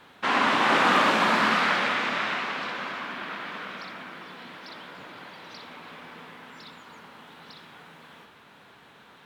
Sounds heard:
car passing by, car, motor vehicle (road), vehicle